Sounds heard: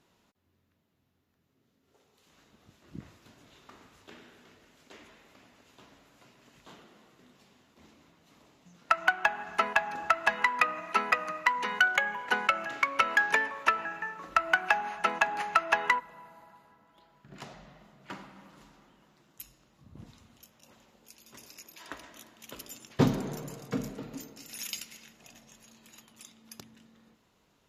door open close, footsteps, keychain, phone ringing